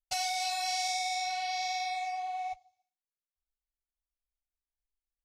Live Dry Oddigy Guitar 11 OS
live, grit, bass, free, bitcrush, guitars, distorted